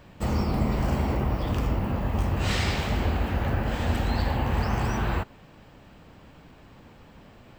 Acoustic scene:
street